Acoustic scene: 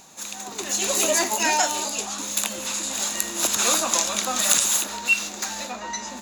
crowded indoor